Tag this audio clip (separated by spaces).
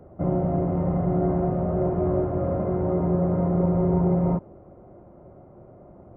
ambient pad multisample artificial smooth dreamy drone soundscape evolving